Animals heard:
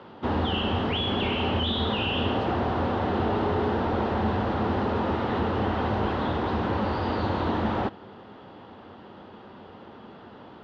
Scarlet Tanager